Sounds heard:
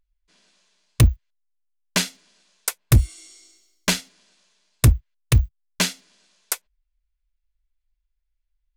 drum kit, percussion, musical instrument, music